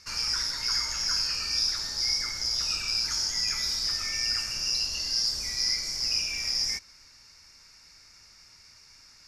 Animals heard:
Hauxwell's Thrush, Little Tinamou, Thrush-like Wren